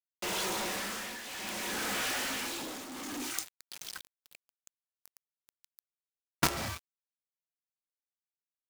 Pouring Water (Long)
Water pouring into a bucket.
Bucket, Water, Drink, Liquid, Pour, Splash, Pouring